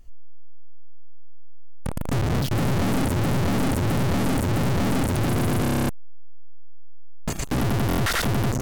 glitch farm # 004
something for glitch artists to take bits and pieces of
created by mangling a sample in Reaper's JS scripting language